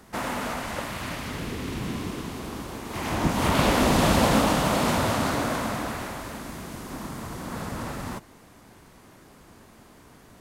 The sound of waves on a sand beach in Brittany. Recorded by me on a Tascam DR-05.